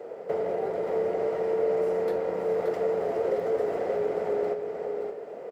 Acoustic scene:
bus